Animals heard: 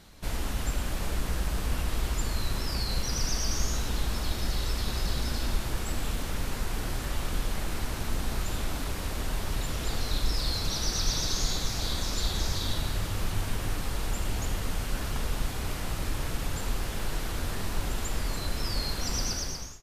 Black-throated Blue Warbler, Ovenbird